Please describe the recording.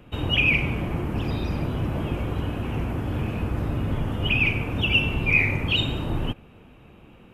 morning birds
birds chirping at 4am